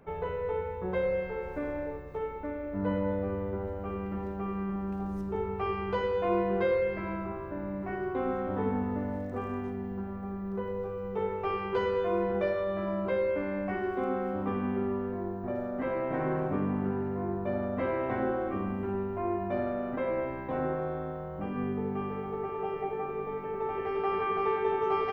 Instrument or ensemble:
solo piano